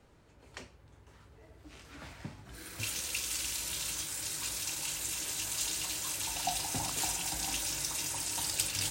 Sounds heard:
footsteps, light switch, running water